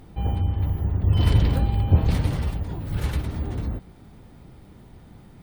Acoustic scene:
bus